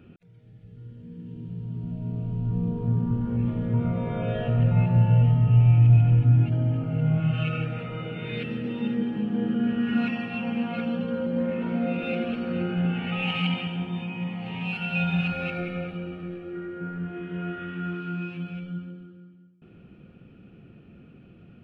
ambient synth moment
ambient, soundscape